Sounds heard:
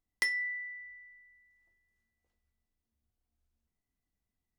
glockenspiel, mallet percussion, percussion, musical instrument, music